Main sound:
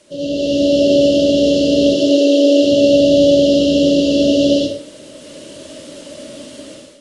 fan